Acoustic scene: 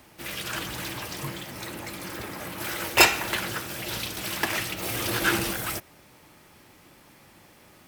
kitchen